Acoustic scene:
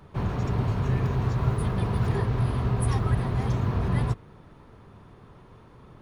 car